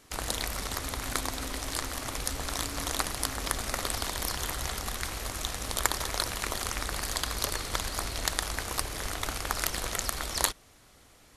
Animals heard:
Common Yellowthroat, Ovenbird